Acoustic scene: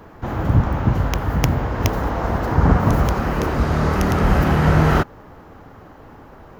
street